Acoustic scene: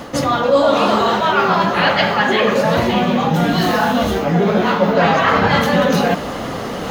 crowded indoor